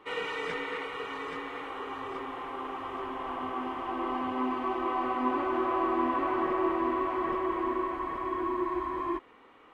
Trippy Dippy Fx
Guitar trippin on some psychedelics.
spaced, reverb, trippy, delay, guitar